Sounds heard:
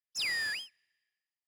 animal